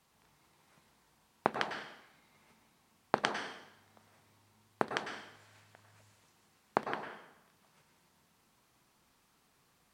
Footsteps, Shoes, Tile, Slow
Hard-soled shoes on a tile floor with a slow pace. Recorded using a Shure SM58 microphone.